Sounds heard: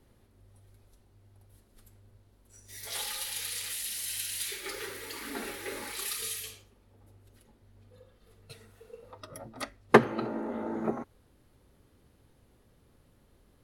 coffee machine, running water